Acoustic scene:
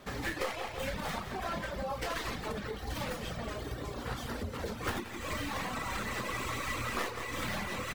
cafe